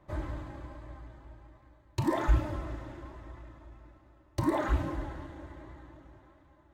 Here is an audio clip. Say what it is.
hiccups of a dinosaur x26Li2f
For it is today impossible to record the hiccup of a dinosaur, I tried to rebuild a sound that might be similar. You will decide if I was successful.